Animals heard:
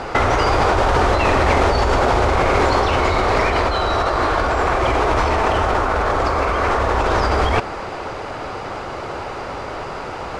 Gray Catbird